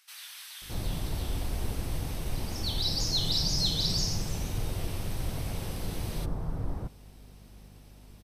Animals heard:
Common Yellowthroat, Ovenbird